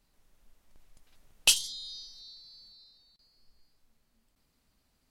Sword Clash 3
Two swords clash together! Use for whatever you'd like.
Ting, Weapon, Hit